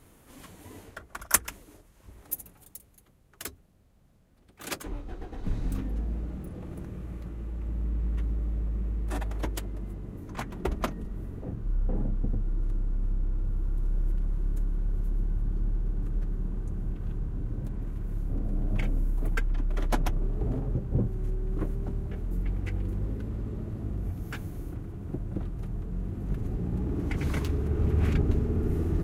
Geo Prizm interior takeoff and drive around 2
Geo Prizm - seatbelt click - keys turning - startup - back up - drive away - bumpy roads - keys rattling - thumping sounds
accelerating, binaural, car, car-engine, crappy, drive, engine, geo, inside, interior, nasty, old, rough, rugged, run-down, sound, startup